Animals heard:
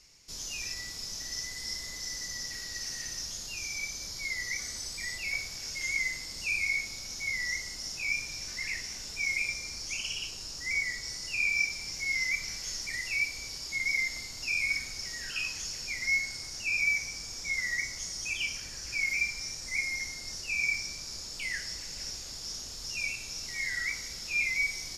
Black-faced Antthrush, Buff-breasted Wren, Buff-throated Woodcreeper, Hauxwell's Thrush, unidentified bird